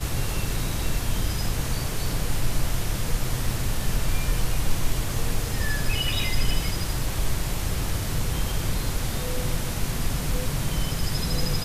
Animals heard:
Dark-eyed Junco, Hermit Thrush, Mourning Dove